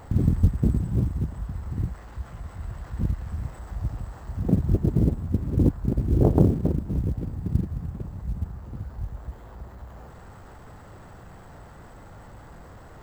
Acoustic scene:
residential area